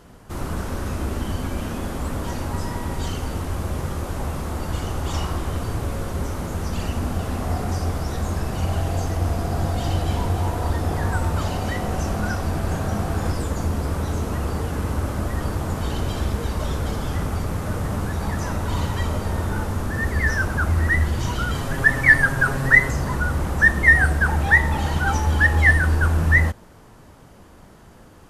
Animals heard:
Crimson-fronted Parakeet, Rufous-capped Warbler, Rufous-naped Wren